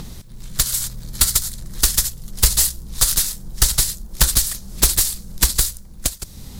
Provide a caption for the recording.
Toro Corriendo
a bull running in the grass